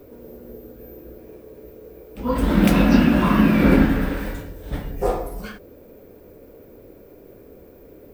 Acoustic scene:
elevator